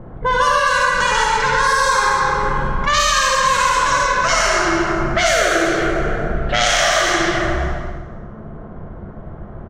Master Kazooist Cartoon Kevin getting very forceful in front of a cheap Radio Shack clipon condenser with Cooledit effects.
free, improv, kazoo, sample, sound